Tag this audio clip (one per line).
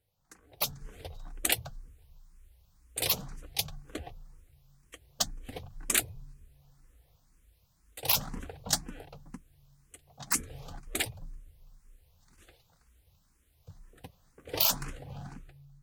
ebrake
handbrake
benz
vroom
dyno
car
dynamometer
engine
e-brake
mercedes
vehicle